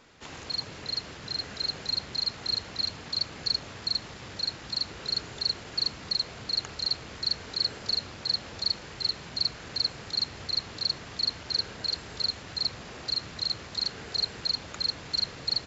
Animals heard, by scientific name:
Gryllus campestris